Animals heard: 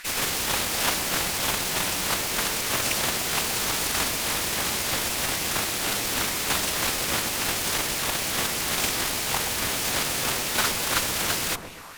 American Crow, Pine Warbler, Red-eyed Vireo